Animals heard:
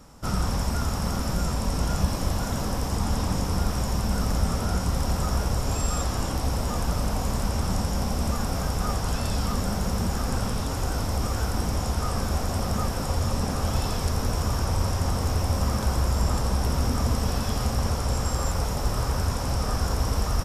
American Crow, Cedar Waxwing